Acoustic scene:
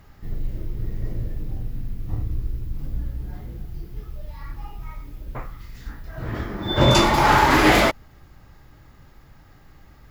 elevator